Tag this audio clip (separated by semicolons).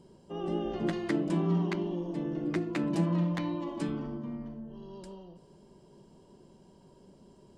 orientalis; guitar; oriental; rythm; loop; voice